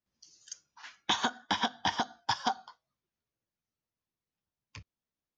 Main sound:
cough